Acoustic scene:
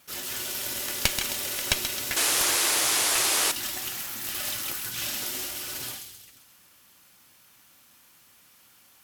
kitchen